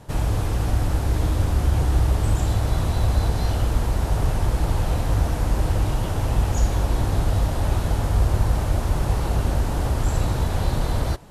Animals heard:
Black-capped Chickadee